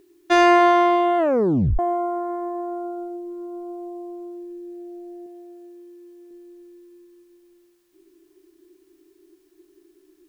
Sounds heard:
keyboard (musical), musical instrument, music